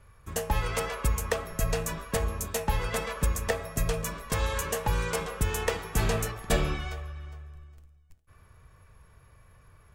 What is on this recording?
Sample de sonido ranchera mexicana